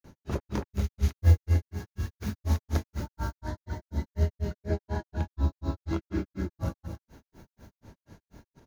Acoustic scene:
car